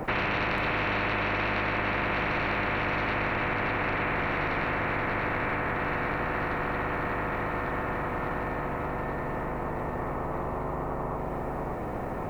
ambient sounds 002
It's been a while since I uploaded, let alone made something... enjoy the free creepiness.
Fully made with a 7-string electric guitar, a Line 6 Pod x3, lots of sampling and VST effects
film, creepy, lovecraftian, scary, suspense, dark, ambient, filter, fear, background, spooky, illbient, game, guitareffects, guitar, ambience, fx, terrifying, terror, soundesign, unearthly, texture, soundtrack, monstrous, movie, horror, alien, effect, drone